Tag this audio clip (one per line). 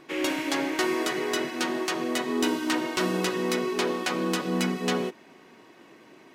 Dance
EDM
Music